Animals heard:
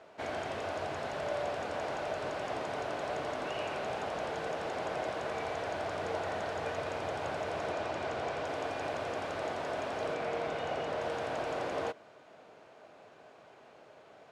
Great Crested Flycatcher